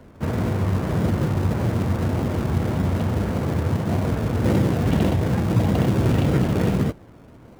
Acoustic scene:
bus